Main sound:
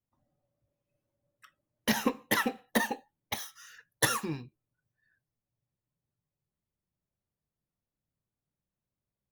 cough